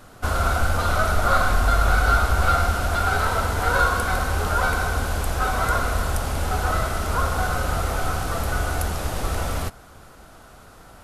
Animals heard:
Canada Goose